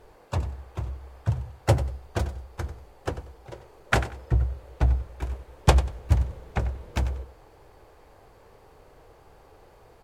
Sound of a person running on a wooden platform. Ambient sounds which also can be heard are the ocean and crickets in the background.
Recorded on the Zoom F4 and Rode M5's